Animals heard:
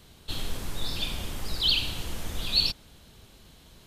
Red-eyed Vireo